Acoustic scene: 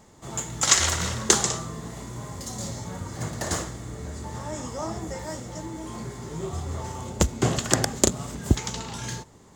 cafe